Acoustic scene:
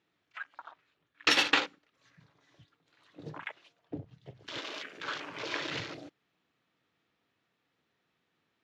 kitchen